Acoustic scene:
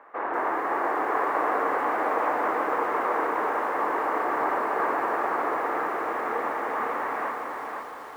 subway